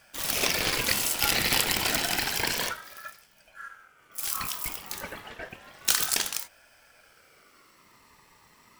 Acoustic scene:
restroom